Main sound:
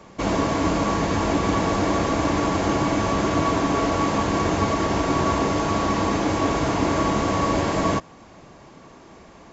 fan